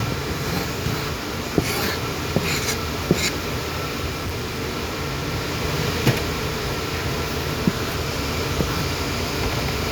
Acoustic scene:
kitchen